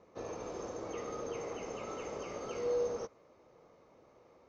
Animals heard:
Cinereous Tinamou, Gray-fronted Dove, Hauxwell's Thrush, Undulated Tinamou, White-winged Becard